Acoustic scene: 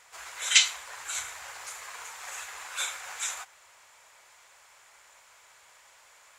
restroom